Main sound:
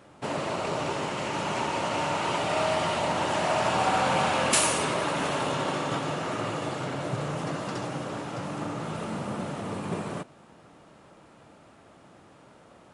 car